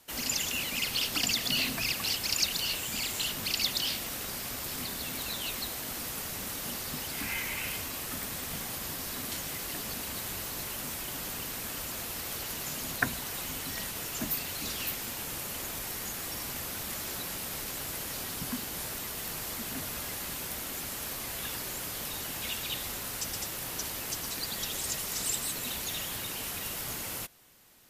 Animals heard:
White-browed Sparrow-Weaver